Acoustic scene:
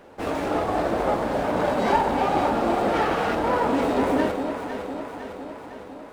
subway station